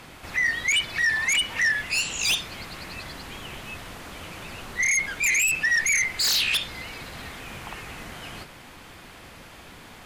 CW Thrush22May12
I've labelled this as a thrush, but I'm no ornithologist. I recorded it outside my house in Northumberland, England at 03:30am on 22nd May 2012, using an Olympus WS-560M digital recorder. You can hear a stream running faintly in the background and the odd pheasant call from across the valley.
Bird-song, Countryside, Dawn, Field-recording, Nature, Thrush